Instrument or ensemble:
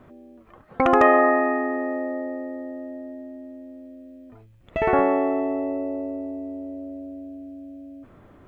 electric guitar